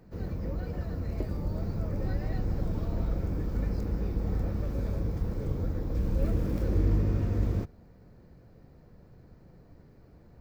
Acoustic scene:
car